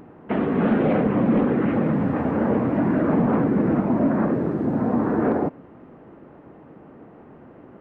Red Arrows Jet Flyovers
The RAF Red Arrows Display Team recorded at the Royal International Air Tattoo, Fairford, UK. 15 July 2018
Air-Tattoo, Fighters, Jets